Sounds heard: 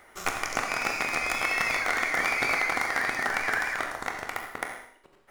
applause, human group actions